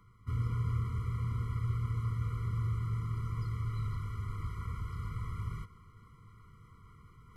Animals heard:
Gray Catbird